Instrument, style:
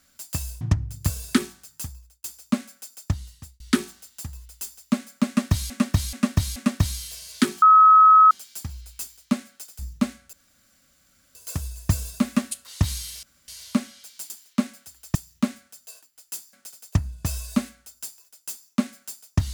drum kit, rock